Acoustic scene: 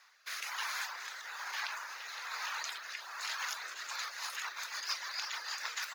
park